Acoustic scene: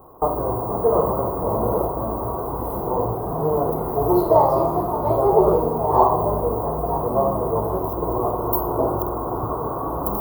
cafe